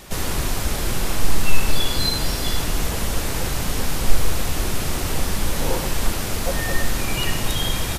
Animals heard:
Hermit Thrush